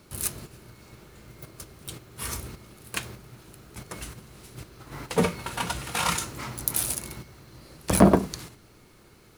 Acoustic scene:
kitchen